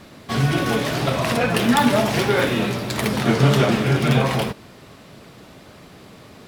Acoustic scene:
crowded indoor